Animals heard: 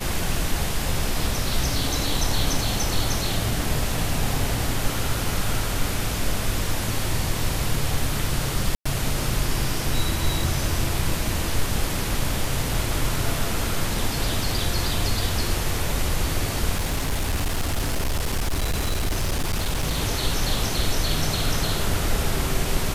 Black-throated Green Warbler, Ovenbird